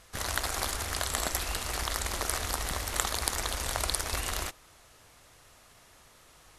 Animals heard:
Brown Creeper, Great Crested Flycatcher